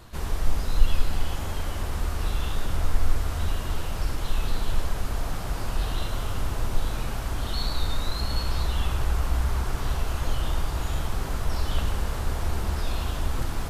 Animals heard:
Eastern Wood pewee, Red-eyed Vireo